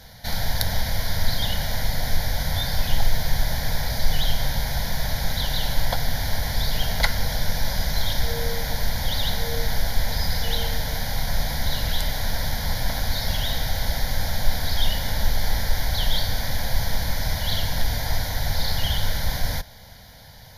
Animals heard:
Mourning Dove, Red-eyed Vireo